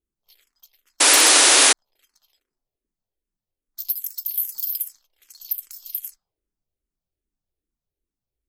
Earring Anklet Payal Jhumka Jewellery
Some jewellery sounds